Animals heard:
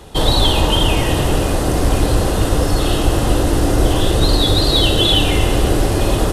Red-eyed Vireo, Veery